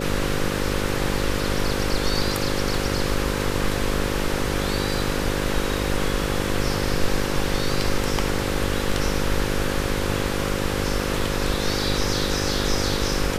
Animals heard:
Black-capped Chickadee, Hermit Thrush, Ovenbird, Unknown